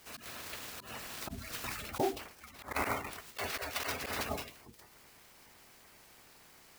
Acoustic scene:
kitchen